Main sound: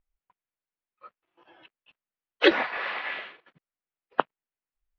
sneeze